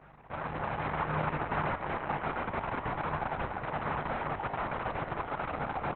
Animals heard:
unidentified bird